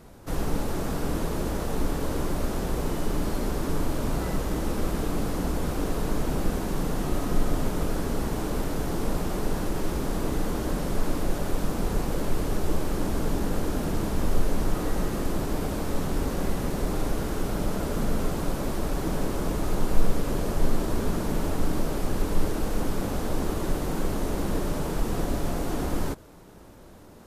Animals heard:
Hermit Thrush